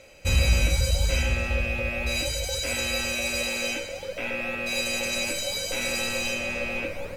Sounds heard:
alarm